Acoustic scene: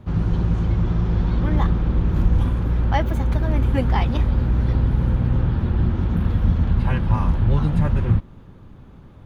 car